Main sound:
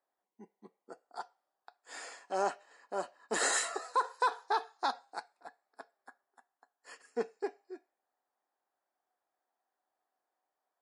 laughter